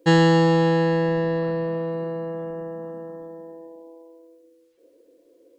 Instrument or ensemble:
harpsichord